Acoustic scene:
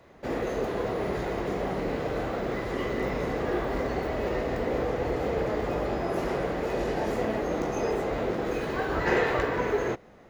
restaurant